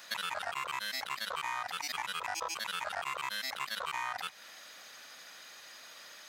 Robo Garble 1
A long robotic garble that can be cut down to whatever length you need
glitch, science-fiction, abstract, weird, future, digital, machine, robot, noise, robotics, computer, strange, artificial, electromechanics, electronic, electronics, electric, sci-fi, mechanical